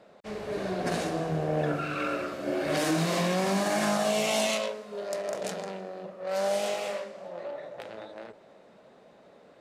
14 speeding up & down race car
moving to screech speeding car
automobile, car, race-car, screeching, tires, vroom